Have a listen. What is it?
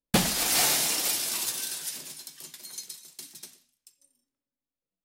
Windows being broken with various objects. Also includes scratching.